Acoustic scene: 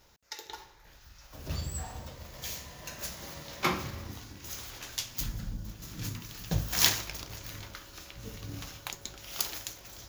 elevator